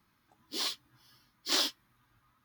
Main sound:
sniff